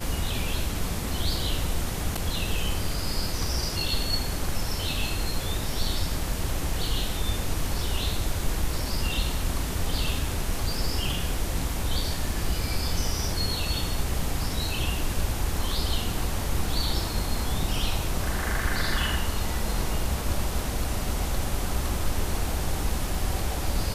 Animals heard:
Black-throated Green Warbler, Hairy Woodpecker, Hermit Thrush, Red-eyed Vireo